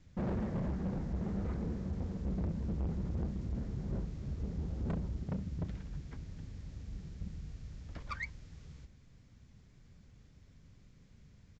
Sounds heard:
thunder, thunderstorm